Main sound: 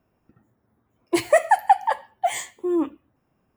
laughter